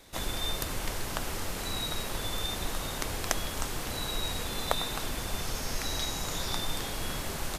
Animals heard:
Black-capped Chickadee, Northern Parula